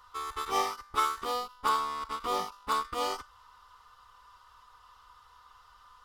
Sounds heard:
harmonica, musical instrument, music